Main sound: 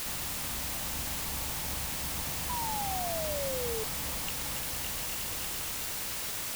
valve